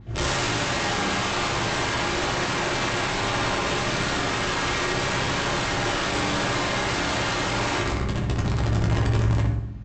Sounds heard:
tools